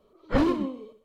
Punch sound. Recording vocal textures to recreate the damage to the mutant. Zhile (Videogame)
Animal, Kick, punch, Hit, Blood, Fist, Wood, Monster, Hurt, Push, Tile